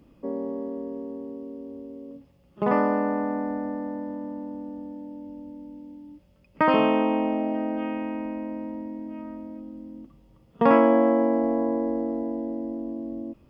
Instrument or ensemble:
electric guitar